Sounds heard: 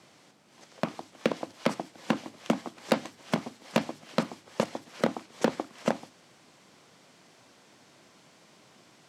run